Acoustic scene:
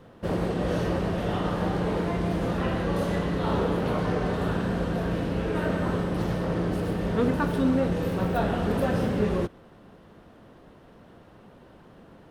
subway station